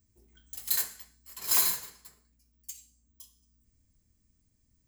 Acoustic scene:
kitchen